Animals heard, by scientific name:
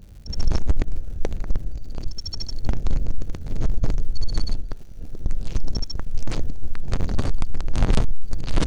Boana albomarginata